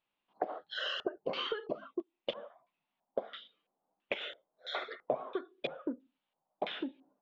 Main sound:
cough